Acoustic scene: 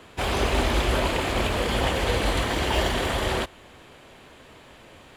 park